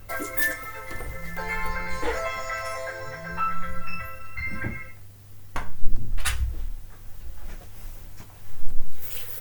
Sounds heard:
phone ringing, running water